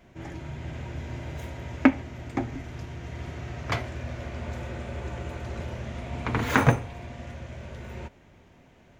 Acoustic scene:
kitchen